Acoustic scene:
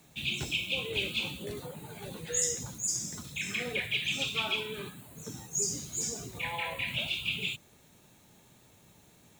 park